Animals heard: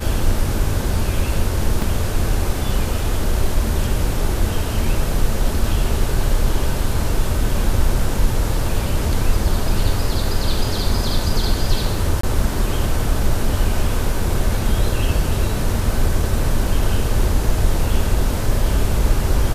Ovenbird, Red-eyed Vireo